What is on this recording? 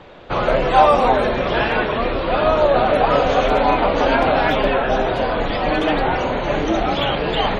ambient noises in the traditional (and now extinct) Sunday flea market of pets named 'La Alfalfa'. Low fidelity / Ambiente en el mercado callejero de animales llamado La Alfalfa, que se celebraba los domingos en Sevilla. Baja fidelidad